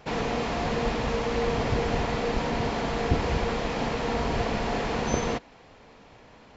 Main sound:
fan